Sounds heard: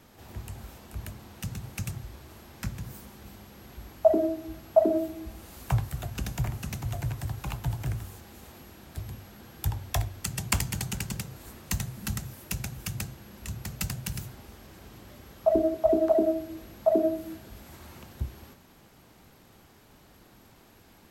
keyboard typing, phone ringing